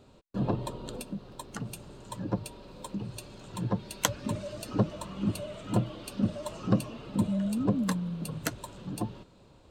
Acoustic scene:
car